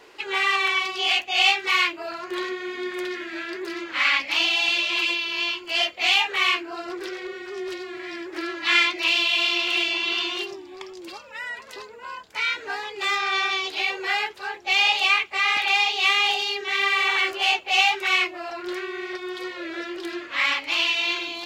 Nira's Song number 6 from the "Kayapo Chants". Group of female Kayapó native brazilian indians finishing the ritual of the warrior, in "Las Casas" tribe, in the Brazilian Amazon. Recorded with Sound Devices 788, two Sennheiser MKH60 in "XY".
chant, indian, rainforest, female-voices, native-indian, brasil, ritual, tribe, kayapo, amazon, voice, music, caiapo, tribo, tribal, field-recording, indio, brazil